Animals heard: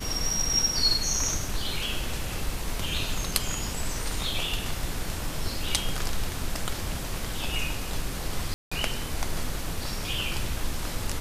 Black-throated Green Warbler, Blackburnian Warbler, Red-eyed Vireo